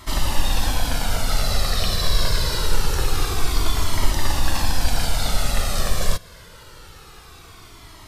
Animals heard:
Pine Warbler